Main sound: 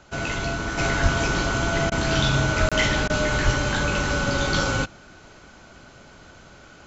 pump